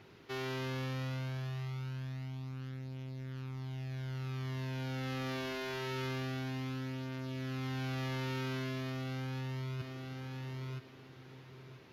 Simple 3Saw C4 Note detuned MONO Sample; created in Milkytracker with the Synthesisfunction in the Sampleeditor, the Instrumentseditor plus one Pattern to execute the C4 Notes. This may be loaded into a Sampler and edited with Envelopes and a Filter etc. to get a complete Sound. Thanks for listening.